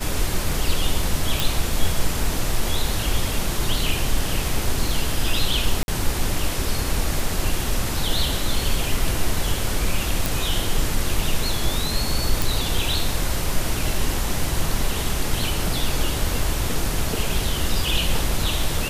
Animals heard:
Blue-headed Vireo, Eastern Wood pewee, Red-eyed Vireo, Scarlet Tanager